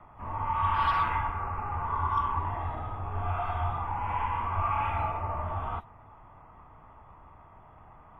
Ghostly Ecco With mild hiss and hum
This Sound was created using old school practical sampling such as, slowly shaking a box of pins and recording the sound from a small hand held vacuum cleaner, Editing was done with simple echos and stretching of tones, whilst adding a bass hiss to the background.
These are the simple methods still used in modern day sound design not all sounds need to be entirely Computer generated, GO on have fun and try it yourself :) You would be surprised what a little imaginative mixing of the sounds around you can create :) Enjoy.
sinister, ghost, spectre, creepy, phantom